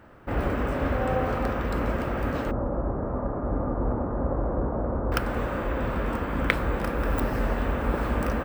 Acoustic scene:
residential area